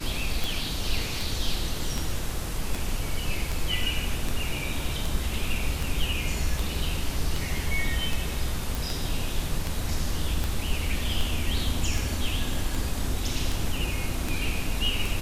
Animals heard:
American Robin, Ovenbird, Red-eyed Vireo, Scarlet Tanager, Wood Thrush